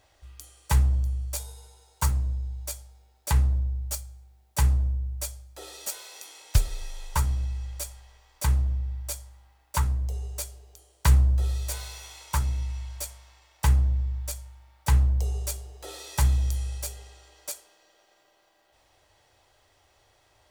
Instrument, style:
drum kit, rock